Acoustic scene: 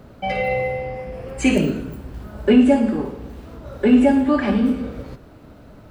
subway station